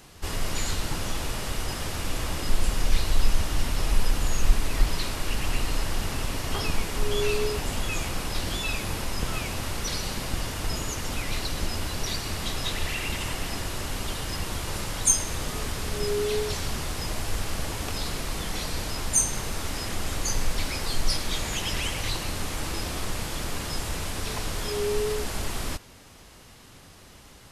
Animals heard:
Black-headed Saltator, Brown Jay, White-tipped Dove, unidentified bird